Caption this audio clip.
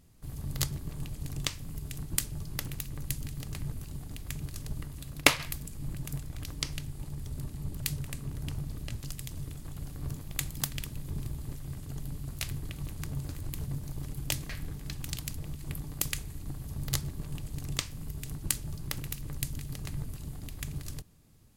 crackling-fireplace-nature-sounds-8012
Fire, crackle, burning, soun, crackling